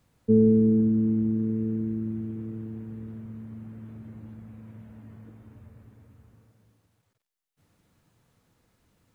single string plucked medium-loud with finger, allowed to decay. this is string 6 of 23, pitch A2 (110 Hz).